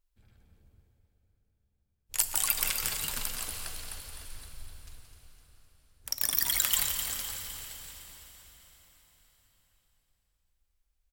ICICLES breaking series
Series of breaking small icicles from a ledge, falling onto a hard surface. NTG-3, Rode Blimp, Sound Devices 702T.
break, ice, shatter, tinkle, winter, icicle, cold